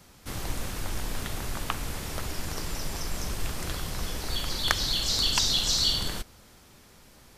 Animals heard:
Blackburnian Warbler, Ovenbird